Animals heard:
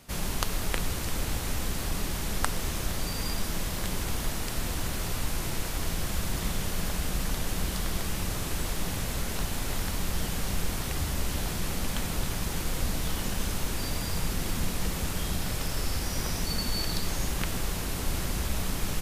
Black-throated Green Warbler